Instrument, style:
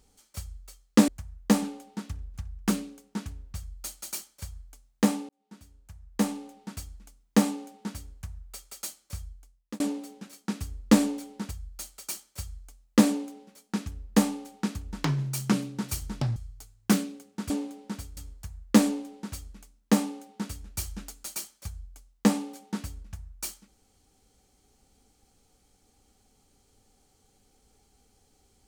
drum kit, neworleans